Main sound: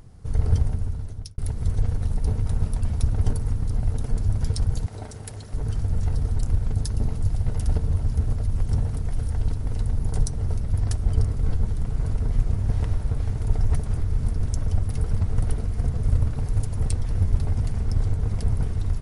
fire